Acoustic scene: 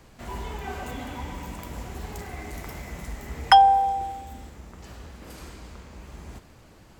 subway station